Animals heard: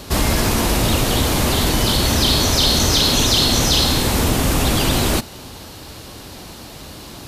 Black-throated Blue Warbler, Ovenbird, Red-eyed Vireo